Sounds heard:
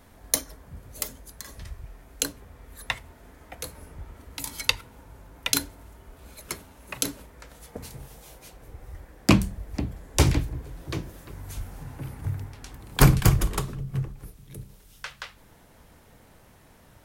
window open close